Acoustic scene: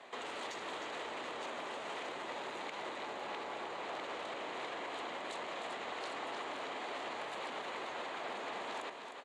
street